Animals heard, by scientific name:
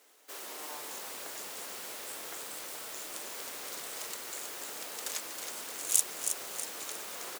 Chorthippus brunneus